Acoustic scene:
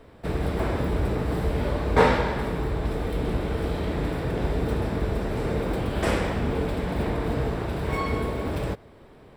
subway station